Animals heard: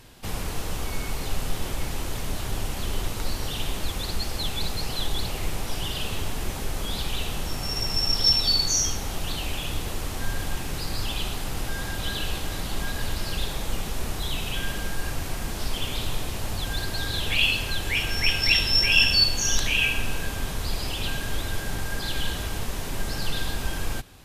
Black-throated Green Warbler, Blue Jay, Common Yellowthroat, Great Crested Flycatcher, Red-eyed Vireo